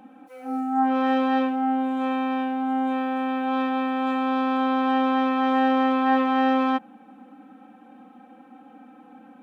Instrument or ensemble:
baroque tenor recorder